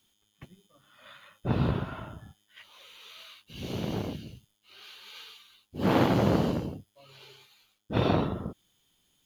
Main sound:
sigh